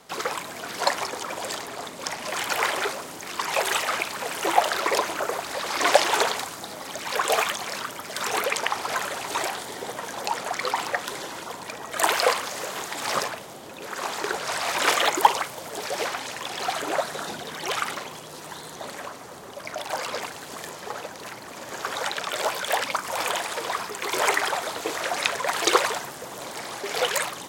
Recording of a lake near Almere in the Netherlands. M/s decoded.